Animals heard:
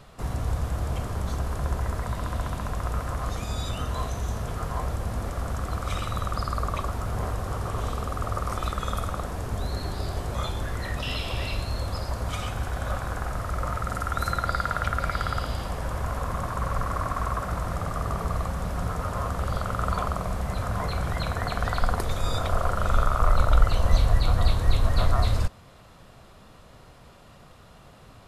Common Grackle, Eastern Phoebe, Northern Cardinal, Red-winged Blackbird